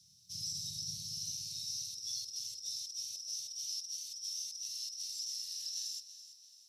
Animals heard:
Cinereous Tinamou, Cobalt-winged Parakeet, Piratic Flycatcher, unidentified bird